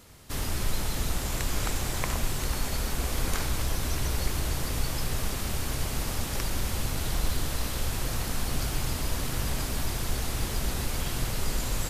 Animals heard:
Blackburnian Warbler